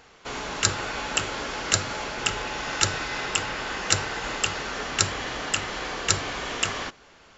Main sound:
valve